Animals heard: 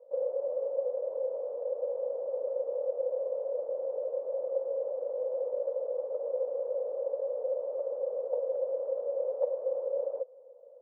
Red-eyed Vireo